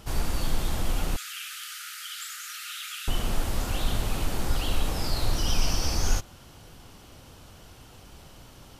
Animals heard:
Black-capped Chickadee, Black-throated Blue Warbler, Black-throated Green Warbler, Red-eyed Vireo